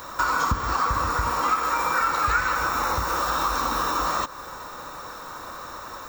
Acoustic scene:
park